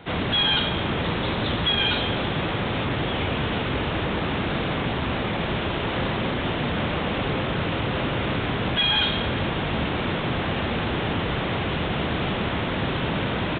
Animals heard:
Blue Jay, Chestnut-sided Warbler